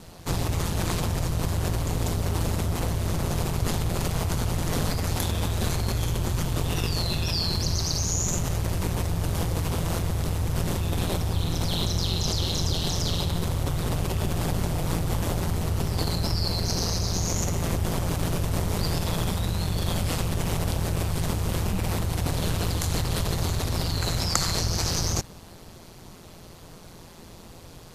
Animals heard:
Black-throated Blue Warbler, Blue Jay, Eastern Wood pewee, Ovenbird